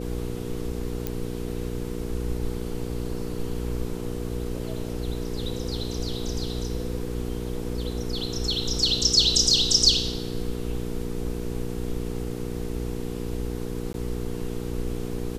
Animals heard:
Mourning Dove, Ovenbird, Pine Warbler, Red-eyed Vireo